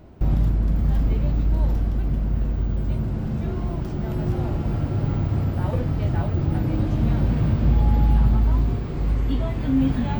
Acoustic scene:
bus